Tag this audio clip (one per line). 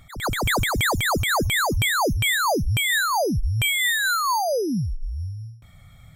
decay
decaying
descending
effect
fading
FX
noise
pitch
pitchshift
soundeffect
synthesizer
VSTi